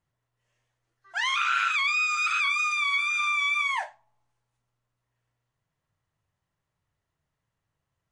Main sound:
laughter